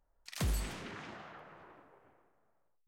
Recreation of the already iconic blaster sound from Officer K's handheld blaster in 'Blade Runner 2049'. I've layered a couple of rifle shots and applied some heavy compression along with other processing. I've layered the outcome with a processed 909 bass drum and compressed the whole thing again. The result: An ultra-heavy gun shot with lots of low-end.
Thanks to 'nioczkus' for one of the rifle layers.